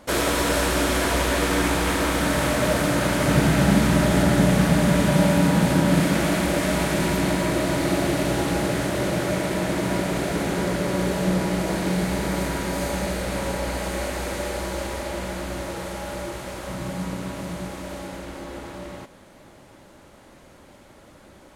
a street cleaning car in Kiel-Gaarden (Germany)